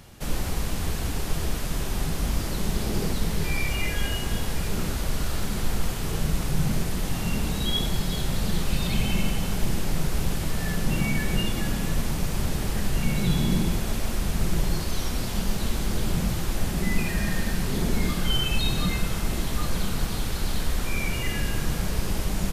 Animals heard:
American Crow, Common Yellowthroat, Hermit Thrush, Ovenbird, Wood Thrush